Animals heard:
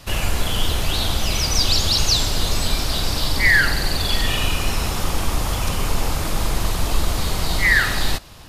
Blackburnian Warbler, Chestnut-sided Warbler, Ovenbird, Pine Warbler, Scarlet Tanager, Veery, Wood Thrush